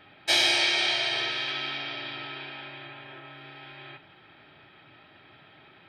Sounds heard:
crash cymbal, cymbal, percussion, musical instrument, music